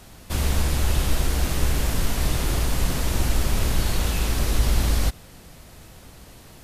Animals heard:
Blue-headed Vireo